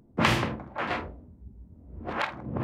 loop perc 2
Percussive & filtered short rhythm loop for Sonic Pi Library. Part of the first Mehackit sample library contribution.
loop, filtered, drum-loop, mehackit, sample, rhythm, sounddesign, sound-design, drum, effect